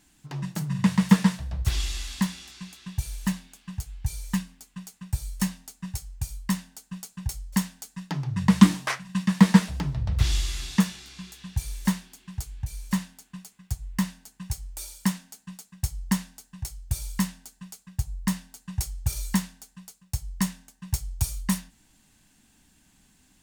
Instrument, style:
drum kit, funk